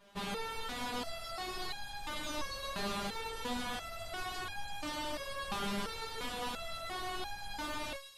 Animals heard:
Cabanis's Ground-Sparrow